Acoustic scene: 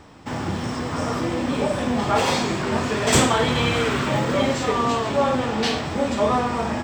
cafe